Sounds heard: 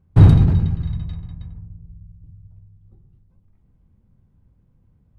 slam, door, domestic sounds and home sounds